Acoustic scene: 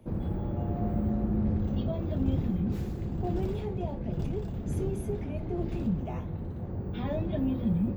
bus